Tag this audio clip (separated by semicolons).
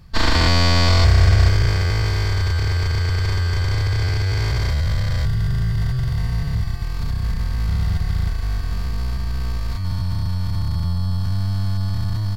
microphones; data; solenoids; computer